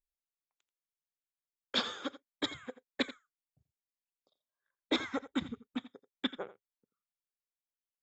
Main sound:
cough